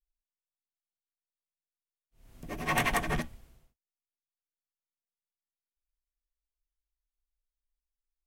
Writing a signature with ballpoint pen
CZ, Czech, Panska